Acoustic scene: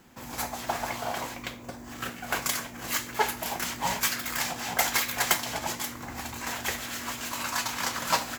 kitchen